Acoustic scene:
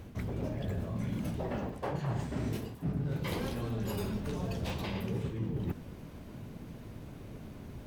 crowded indoor